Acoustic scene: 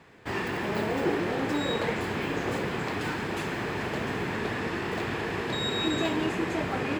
subway station